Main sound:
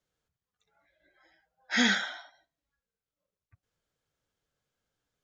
sigh